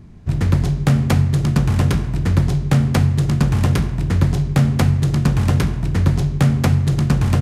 african loop001 bpm130
african, loop, percussion